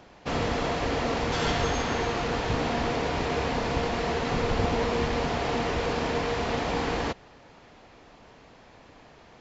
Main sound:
fan